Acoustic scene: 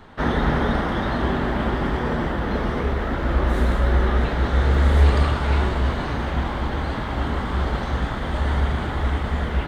street